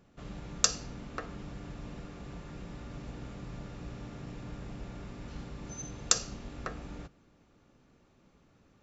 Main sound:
valve